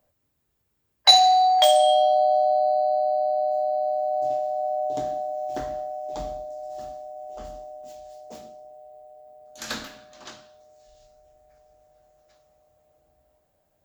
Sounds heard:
bell ringing, door open close, footsteps